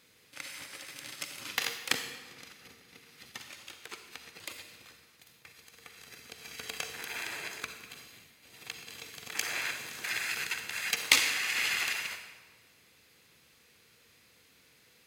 Queneau frot metal 13
prise de son de regle qui frotte